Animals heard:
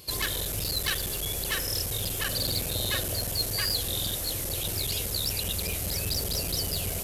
Erckel's Francolin, Eurasian Skylark, Hawaii Amakihi, Red-billed Leiothrix